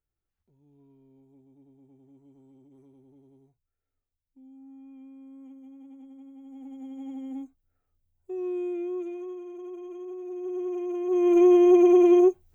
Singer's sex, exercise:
male, long tones